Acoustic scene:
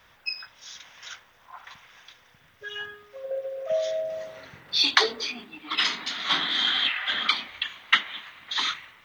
elevator